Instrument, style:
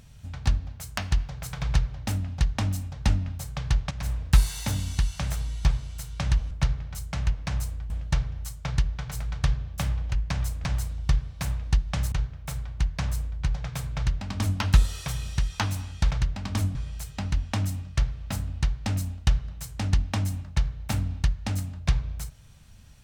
drum kit, jazz